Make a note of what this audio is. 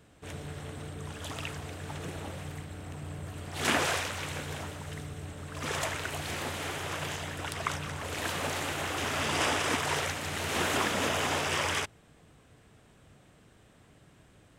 OhioRivermp3WavesGolcondaJuly28th2018
A typical summer soundscape on the bank of the Ohio River in southern Illinois. The low, drone of a huge barge can been heard. Also, the higher-frequency insects are also heard from time to time.
Sound recorded on Saturday July 28th, 2018 at 2:00PM using the Sound Devices 702 and the Audio Technica BP4025 stereo microphone.
River, Summer, Splash, Water